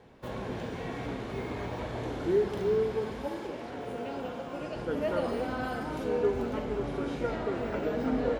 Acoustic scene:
crowded indoor